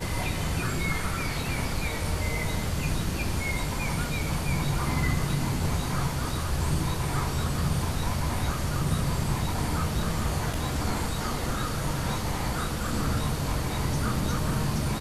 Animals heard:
Colombian Chachalaca, Yellow-backed Oriole